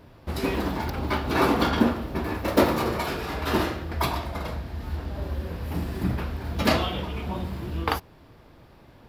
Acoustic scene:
restaurant